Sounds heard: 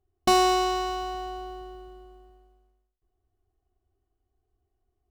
acoustic guitar, guitar, plucked string instrument, musical instrument, music